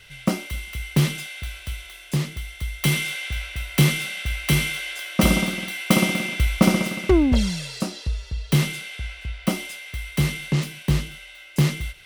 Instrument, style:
drum kit, latin